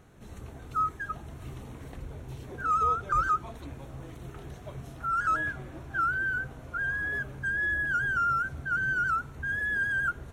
This is a recording of an escalator at the main bus station in Helsinki, Finland. I heard it making this sound one day. It was quite loud in the space and I heard if from far away. It sounded like a street performer playing an odd instrument. I imagined that a drummer would have had fun jamming along with this.
I missed the opportunity to record it that week, but luckily the thing wasn't fixed the next week when I was again at the same place.
This was recorded with iPhone Xr, so it's not super quality (I actually took a video really close to the escalator, hoping the video recording gives the best sound), but maybe somebody finds some use for this (the sound can likely be well isolated). This is as unprocessed as it can be, straight from the original video.